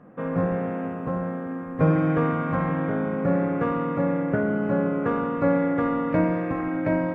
upright piano loop 7000924 083bpm
piano, upright, old, melancholic